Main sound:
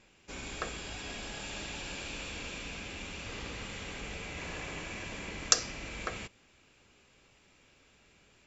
valve